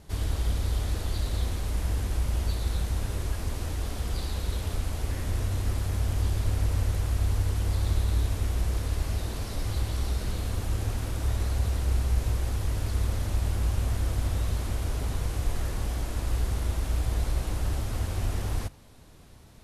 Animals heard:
American Goldfinch